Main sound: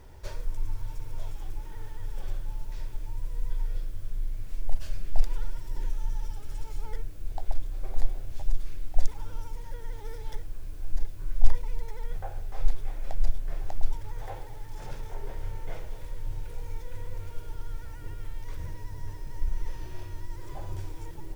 mosquito